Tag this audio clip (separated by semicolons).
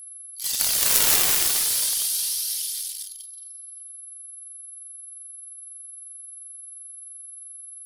real; rain; rainstick; sounds